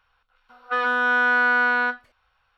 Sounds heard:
wind instrument and woodwind instrument, musical instrument, music